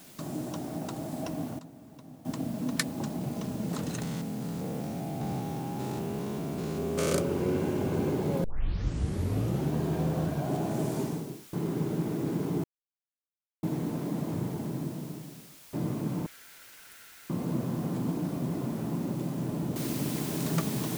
inside VW transporter driving
driving in a VW transporter
car, driving, motor